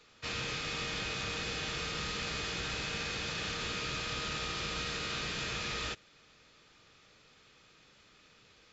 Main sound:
pump